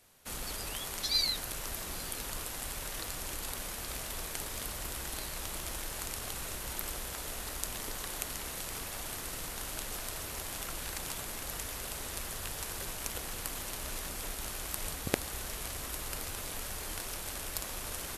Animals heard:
Hawaii Amakihi, House Finch